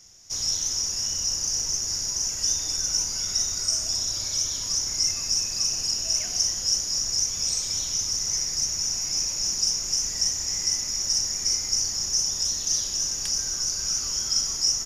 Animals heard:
Black-capped Becard, Collared Trogon, Dusky-capped Greenlet, Hauxwell's Thrush, Pygmy Antwren, Yellow-margined Flycatcher, unidentified bird